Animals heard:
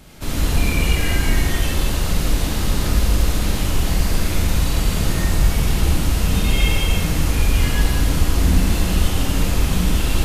Ovenbird, Scarlet Tanager, Wood Thrush